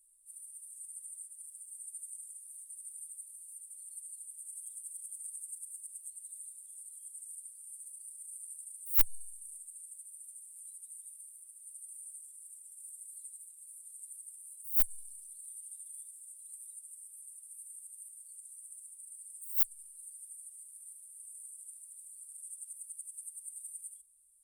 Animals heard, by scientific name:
Poecilimon affinis